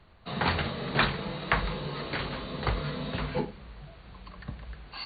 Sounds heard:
footsteps